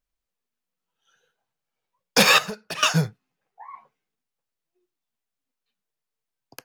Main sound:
cough